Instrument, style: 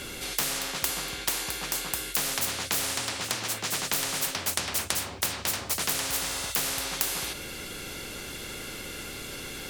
drum kit, rock